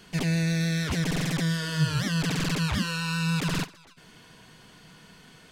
THE REAL VIRUS 13. - GUNLEAD E4
A lead sound with some heavy gun fire effect. All done on my Virus TI. Sequencing done within Cubase 5, audio editing within Wavelab 6.
gun, multisample, lead